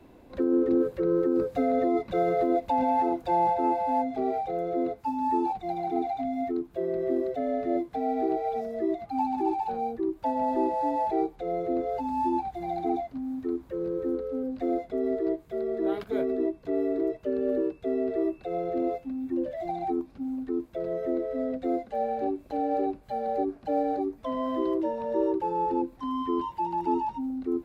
old organ grinder recorded on a Wednesday morning near Nollendorfplatz in Berlin Sept. 2008.
berlin, field, german, grinder, music, old, organ, recording